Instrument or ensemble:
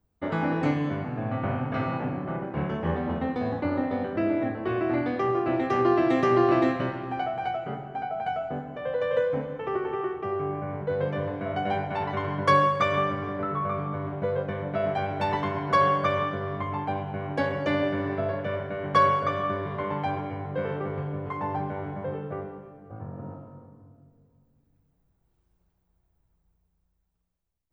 solo piano